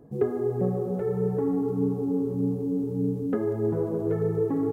I don't beleve (wurlitzer)
wurlitzer theme that I play, sound is melow and old
theme, wurlitzer